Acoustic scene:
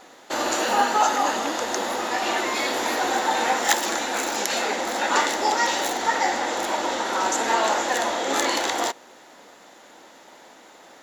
crowded indoor